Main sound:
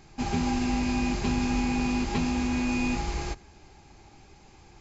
slide rail